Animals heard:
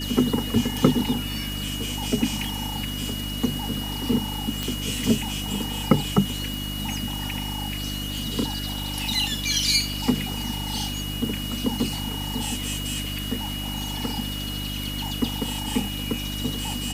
Rattling Cisticola, Ring-necked Dove